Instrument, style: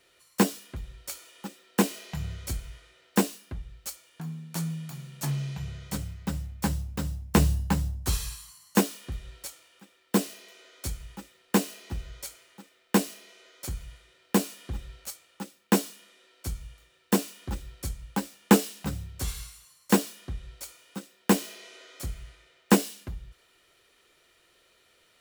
drum kit, rock